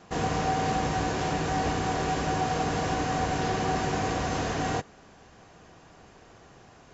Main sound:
fan